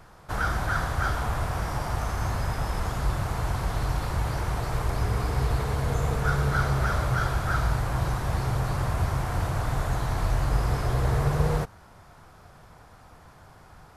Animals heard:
American Crow, Black-throated Green Warbler